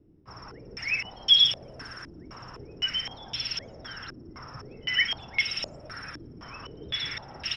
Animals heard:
Red-backed Scrub-Robin